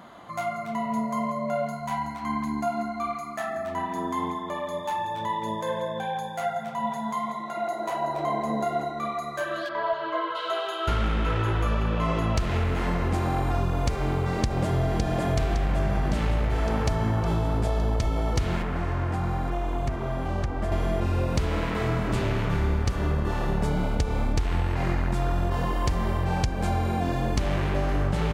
Hello and welcome!
Before creating my game, I've created music.
Unfortunately, it turned out that the created music does not match the atmosphere of the game I'm working on in any way.
If you think that the soundtracks might be useful to you, please use it!
I am 1 dev working on the game called Neither Day nor Night.
Check it out!
(And preferably a link to the Steam or Twitter if possible!)
Enjoy, and have a good day.
#NeitherDaynorNight #ndnn #gamedev #indiedev #indiegame #GameMakerStudio2 #adventure #platformer #action #puzzle #games #gaming